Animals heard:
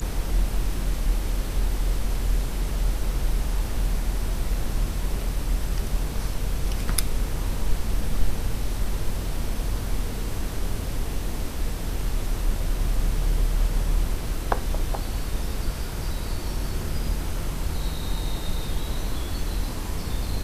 Winter Wren